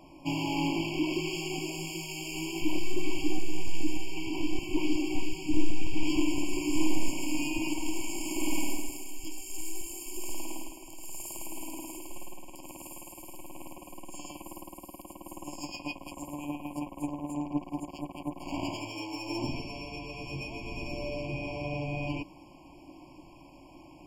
Sound Design Glitch Abstract Reaktor
Every now and then I get on Reaktor and jam out a load of abstract weirdness to cut up and be used or further processed, I am uploading some of the raw, continuous files for you to do the same. They tend to be kinda aggressive, but not always and not unusably so (in a commercial sense)
Technology, Sci-fi, Robotic, Abstract, Weird, Random, Wipes, Design, Sound-Design, Sound, Reaktor, Glitch